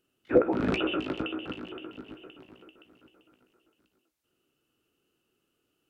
raspy vocal texture that fades out as a slow square lfo modulates the filter width. elektron sfx60's VO VO-6 machine. this sound is soloed from 060102yohaYohLoop128steps117bpmMulch